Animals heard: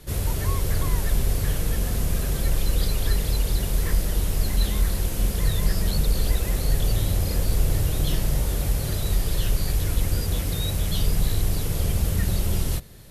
Erckel's Francolin, Eurasian Skylark, Hawaii Amakihi